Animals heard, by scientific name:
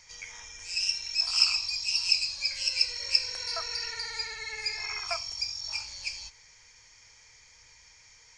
Dendropsophus minutus, Dendropsophus nanus, Elachistocleis matogrosso, Leptodactylus elenae, Phyllomedusa sauvagii, Physalaemus albonotatus, Physalaemus nattereri